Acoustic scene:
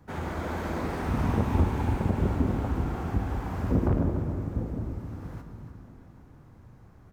street